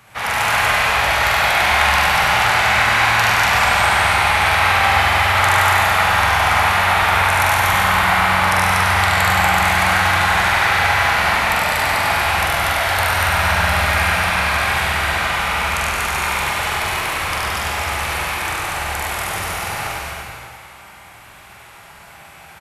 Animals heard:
unidentified bird